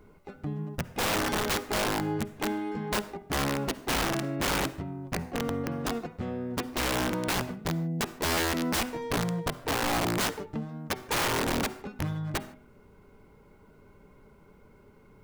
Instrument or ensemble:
acoustic guitar